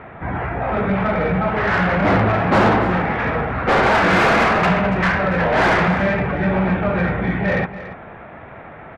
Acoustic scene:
restaurant